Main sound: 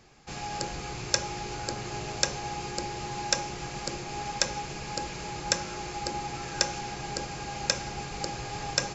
valve